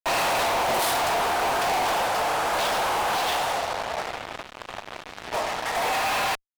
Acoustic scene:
elevator